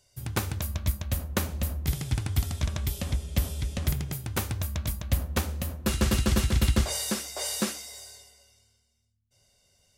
No effects applied on it, except for placing the toms in the panorama.